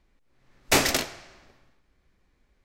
Stapling a paper
This sound was recorded at the Campus of Poblenou of the Pompeu Fabra University, in the area of Tallers in the corridor A-B corner . It was recorded between 14:00-14:20 with a Zoom H2 recorder. The sound consist in a noisy impact of a stapler when it is working. The double action of the stapler is clearly differentiate as two different types of impact (different ressonance frequency)
campus-upf, impact, paper, stapler, UPF-CS12